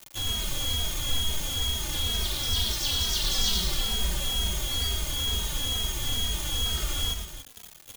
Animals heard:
American Crow, Blackburnian Warbler, Eastern Wood pewee, Ovenbird